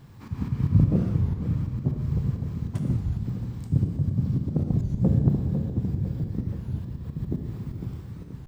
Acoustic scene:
street